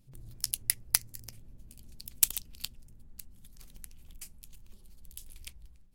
Golpe, madera, caer
caer, madera, Golpe